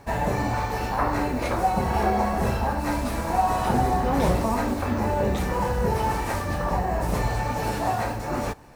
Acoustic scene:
cafe